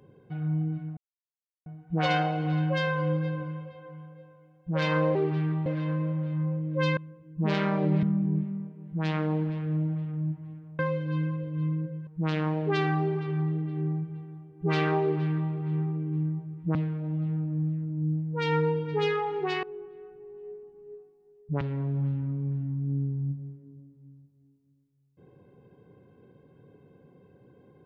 Flutter wave melody
a Flutter Wave synth created on a MIDI keyboard
to use just show me in comments
Electro, melody, Pop